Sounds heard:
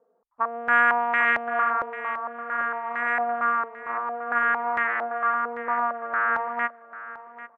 trumpet, brass instrument, musical instrument, music